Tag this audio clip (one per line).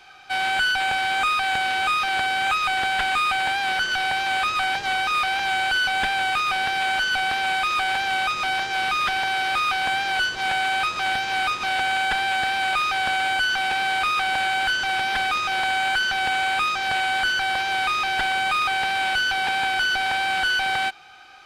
cordless-phone
strange
click
buzz
interference
noise
tone
glitch
digital
electric
pulse
rhythm
electro-magnetic
EMF
am-radio
abstract
EMI
beep
pitch-bend
hiss
hum
charger
electronic
t
playing
lo-fi
radio-interference